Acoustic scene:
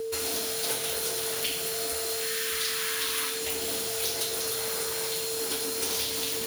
restroom